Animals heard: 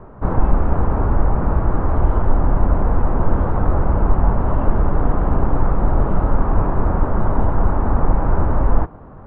Red-eyed Vireo